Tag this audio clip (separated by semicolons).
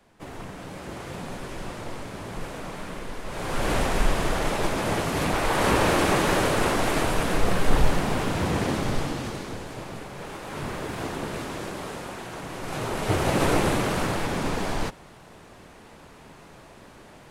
beach; wave; shore; rocks; water; sea; north-Ayrshire; crash; windy; wind; saltcoats; clyde